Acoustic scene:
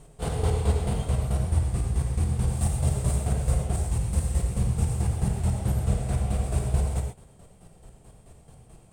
bus